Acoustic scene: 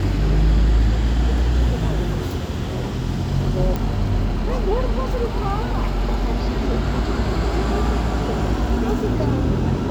street